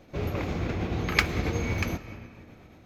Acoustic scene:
residential area